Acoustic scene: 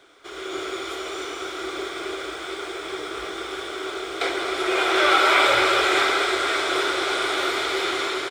subway